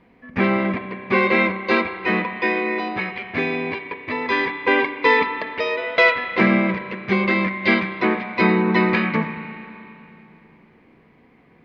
This is a little loop made on Reason 4 by Me :D
128, bpm, dj, drums, electro, electronica, loop, music, qrak, sampled